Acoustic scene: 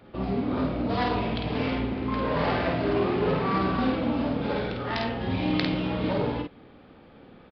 cafe